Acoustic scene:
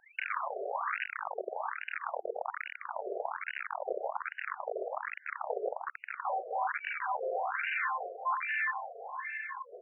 elevator